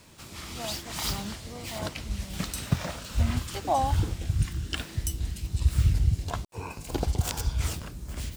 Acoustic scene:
park